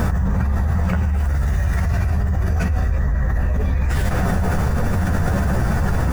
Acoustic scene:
car